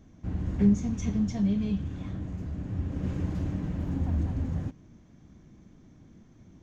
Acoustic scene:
bus